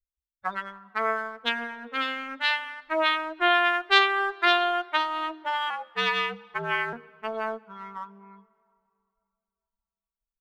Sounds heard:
trumpet, brass instrument, musical instrument, music